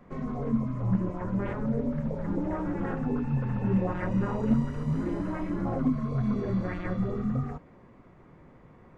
ship engine 1
spaceship/ufo engine sound created using tones generated and modified in Audacity
alien, aliens, engine, science, sci-fi, scifi, ship, space, spaceship, ufo